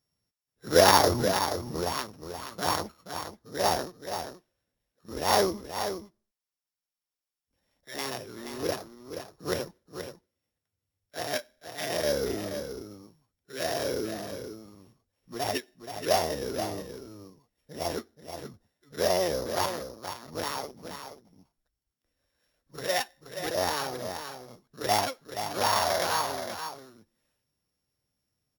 Solo Zombie 7
Single groaning zombie. Syncs at 08.24.14.
monster, zombie, undead, horror, solo, dead-season, voice, groan